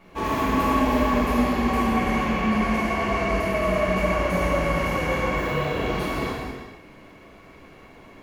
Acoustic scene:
subway station